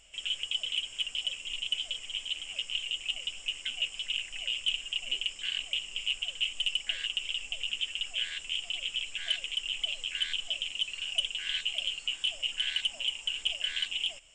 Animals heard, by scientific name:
Boana bischoffi, Leptodactylus latrans, Physalaemus cuvieri, Scinax perereca, Sphaenorhynchus surdus